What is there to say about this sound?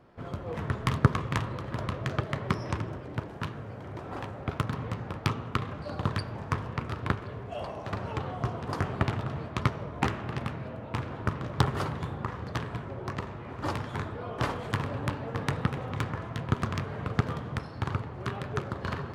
BASKETBALL WARMUPS 2A
Team warms up in gym with small crowd. Sennheiser shotgun, Tascam 60d.